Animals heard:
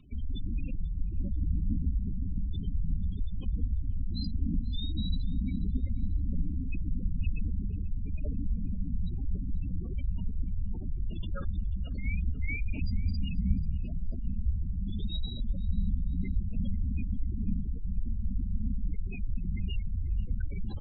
American Robin, Black-throated Green Warbler, Eastern Wood pewee, Tufted Titmouse